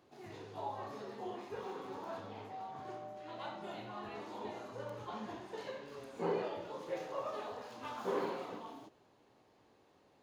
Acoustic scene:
cafe